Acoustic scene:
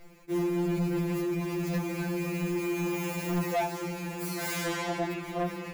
subway station